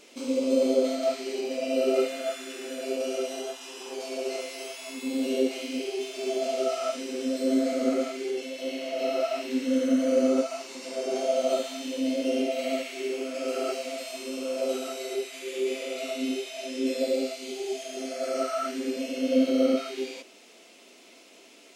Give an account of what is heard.
This piece was made with Buddha Orchestra in the KX Studio Environment.